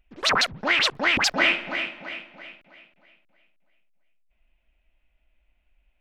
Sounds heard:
scratching (performance technique), musical instrument, music